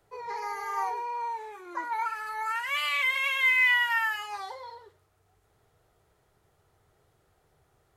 Two cats scream and fight outside my window on the street